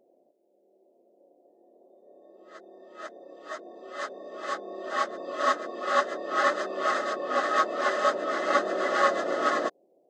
Psycho Metallic Riser FX
Este audio es muy útil para producciones de terror, horror y thrillers que involucren una psicosis o efecto de desorientación por parte de un personaje. Se caracteriza por tener una automatización en la panorámica con varias repeticiones extrañas que dan el efecto de una locura pasajera. Además, posee un efecto Riser al final que contempla el climax de la escena y atrapa ese ambiente de suspenso.
FX, Horror, Psycho, Riser, SFX, Weird